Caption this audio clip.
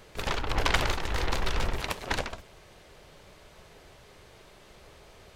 a grocery bag being shaken